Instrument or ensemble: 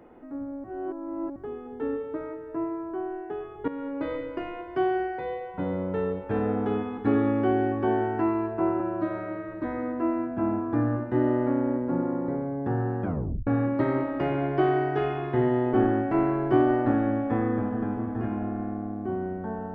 solo piano